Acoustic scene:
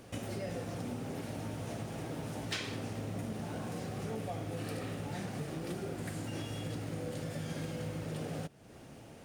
cafe